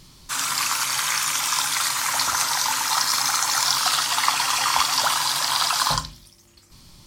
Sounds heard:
running water